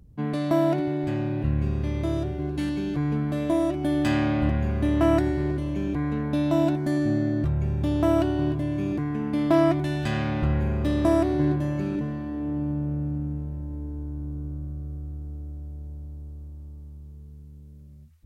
Acoustic D Major picking 80bpm
Taylor acoustic guitar direct to desk.